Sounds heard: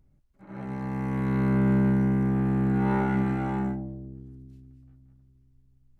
bowed string instrument, musical instrument, music